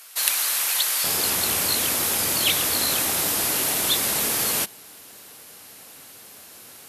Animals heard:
Eurasian Skylark